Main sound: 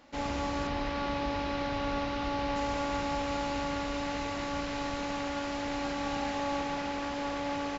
fan